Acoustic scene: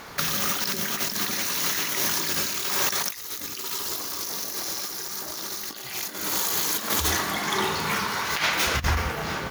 restroom